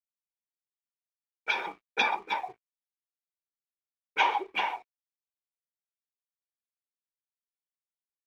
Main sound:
cough